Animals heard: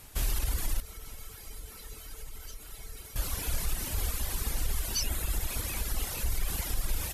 House Finch, Red-billed Leiothrix